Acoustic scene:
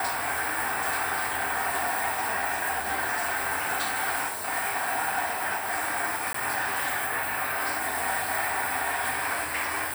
restroom